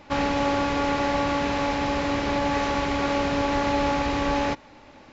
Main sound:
fan